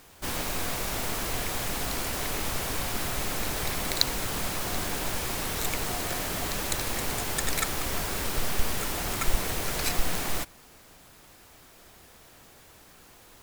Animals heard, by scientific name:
Pachytrachis gracilis